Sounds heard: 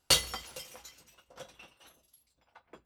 shatter, crushing, glass